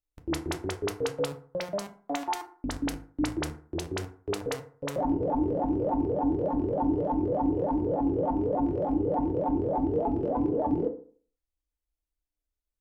The Pacman Variations
Playing around with the Dave Smith Prophet '08 analog synth, Michael Vultoo and I ran into the Pacman arp, and we decided to make some variations on it.
sfx, prophet08, vgm, pacman, pac, retro, analogue, computer, gaming, 8-bit, vintage, analog, synthesizer, arp, blip, bleep, arcade, game, dave-smith-instruments